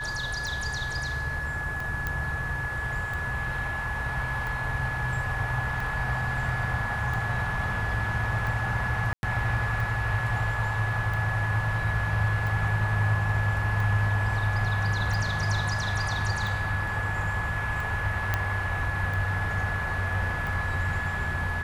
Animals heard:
Ovenbird, Song Sparrow